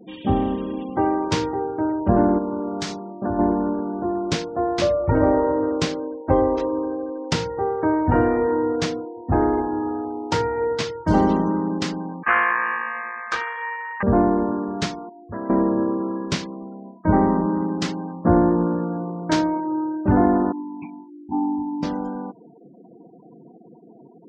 Calm Piano Jazz Loop
I haven't uploaded for a while as I've been busy with other projects. But here comes a short jazzy piano loop you can use!
And I want to say a quick thanks to all who have left me comments and PM's about how much you like my loops and the various ways you're using them for school, podcasts, videos, games and apps etc. I appreciate it a lot.
calm, jazz, loop, piano